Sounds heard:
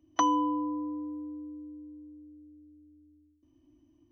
bell